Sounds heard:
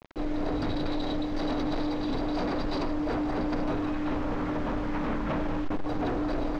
engine